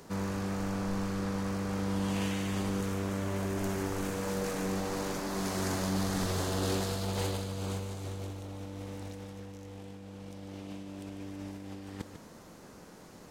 mowinglawn giethoorn fspedit
Mowing a lawn in Giethoorn, the Netherlands around noon. Recorded using 2 Studio the DA-P1 preamps->line into M-Audio transit.
mowing, field-recording, lawn, ambience